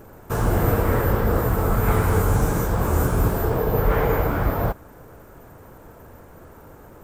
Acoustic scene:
elevator